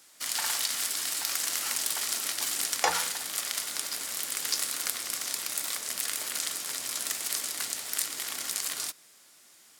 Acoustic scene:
kitchen